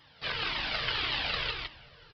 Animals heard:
Red-eyed Vireo